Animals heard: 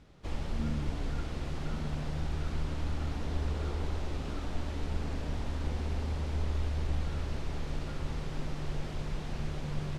American Crow